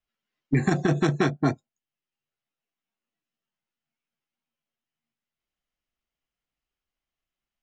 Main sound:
laughter